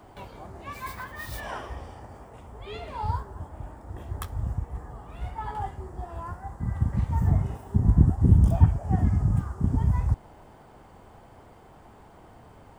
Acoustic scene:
park